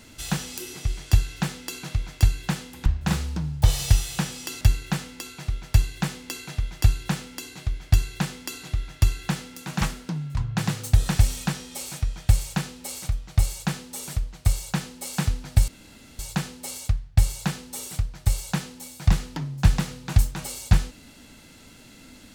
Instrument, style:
drum kit, jazz